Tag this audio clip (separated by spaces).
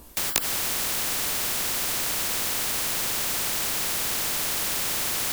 Annoying Clang Instrument